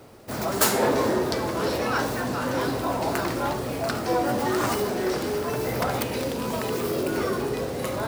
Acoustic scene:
crowded indoor